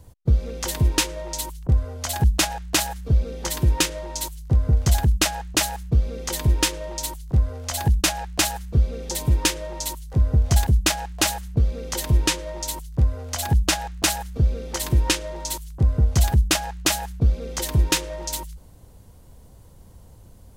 A lo-fi beat.